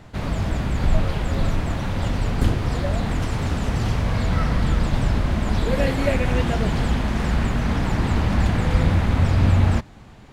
Birds, people talking Spanish, bar tables, car, traffic, children. Bus.
20120324